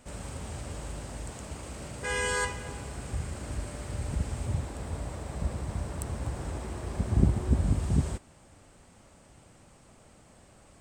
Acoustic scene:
street